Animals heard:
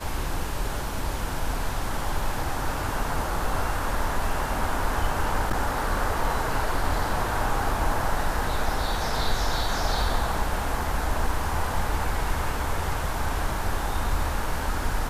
Ovenbird